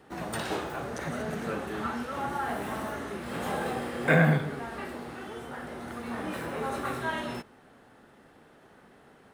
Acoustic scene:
crowded indoor